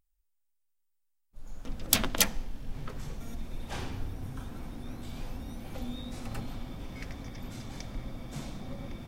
This sound is produced when switch on a PC. This sound was recorded in a silent environment and the recorder was near to the source in the library of UPF.